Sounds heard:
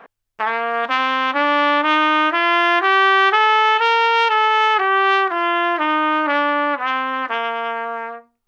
trumpet, brass instrument, musical instrument, music